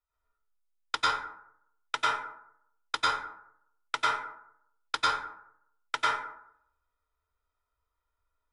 Wittner 60 BPM
Wooden Wittner metronome at 60 BPM, approx 1 minute duration.
60-bpm, clock, minutes, seconds, tick-tock, time, wittner-metronome